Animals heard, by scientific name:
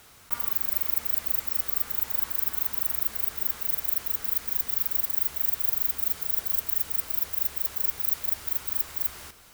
Bicolorana bicolor